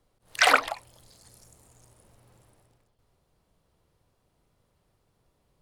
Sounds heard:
water, splash and splatter, liquid